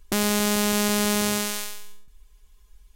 Basic impulse wave 1 G#3
This sample is part of the "Basic impulse wave 1" sample pack. It is a
multisample to import into your favourite sampler. It is a basic
impulse waveform with some strange aliasing effects in the higher
frequencies. In the sample pack there are 16 samples evenly spread
across 5 octaves (C1 till C6). The note in the sample name (C, E or G#)
doesindicate the pitch of the sound. The sound was created with a
Theremin emulation ensemble from the user library of Reaktor. After that normalising and fades were applied within Cubase SX.
impulse, basic-waveform, reaktor, multisample